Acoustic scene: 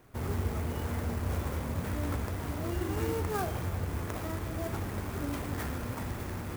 subway station